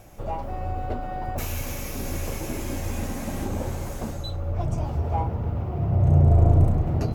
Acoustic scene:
bus